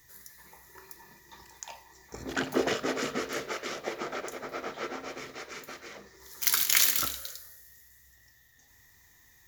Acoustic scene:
restroom